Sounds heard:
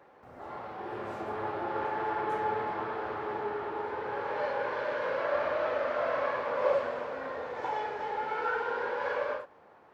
race car and auto racing, car, motor vehicle (road), vehicle